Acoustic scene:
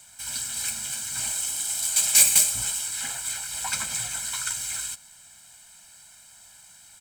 kitchen